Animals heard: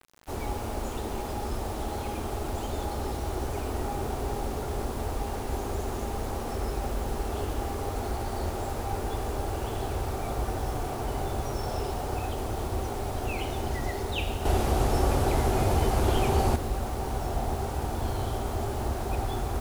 Baltimore Oriole